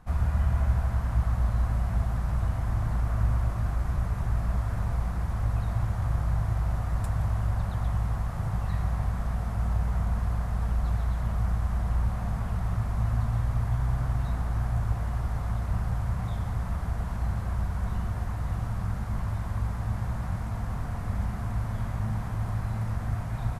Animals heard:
American Goldfinch, unidentified bird